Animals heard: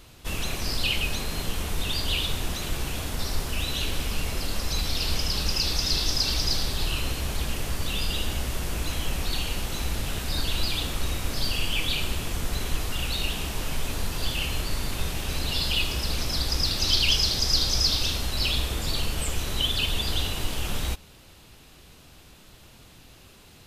Eastern Wood pewee, Ovenbird, Red-eyed Vireo